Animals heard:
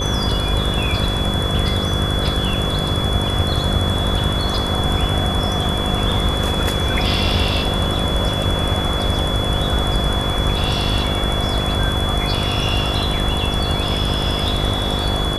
American Robin, Gray Catbird, Red-winged Blackbird